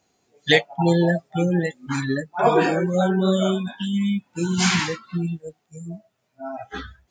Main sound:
sigh